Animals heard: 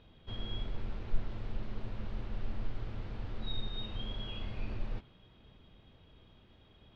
American Robin, Black-capped Chickadee, Black-throated Green Warbler